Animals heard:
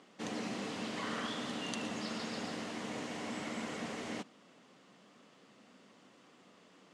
Eastern Towhee, Red-bellied Woodpecker